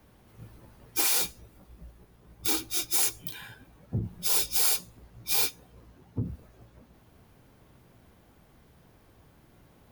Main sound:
sniff